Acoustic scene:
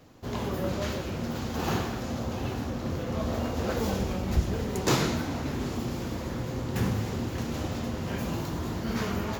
subway station